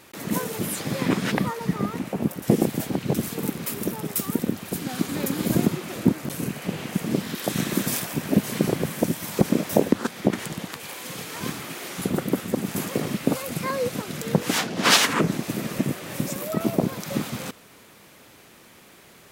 Mysounds gwaetoy sea and wind
Recordings made on a sound walk near Lake Geneva
nature, Switzerland, TCR